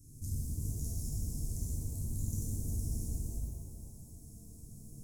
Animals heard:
Blue Jay, Red-bellied Woodpecker